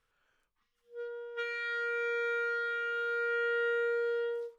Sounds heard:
wind instrument and woodwind instrument, musical instrument, music